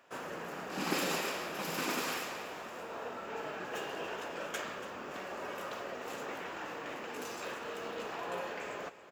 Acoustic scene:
crowded indoor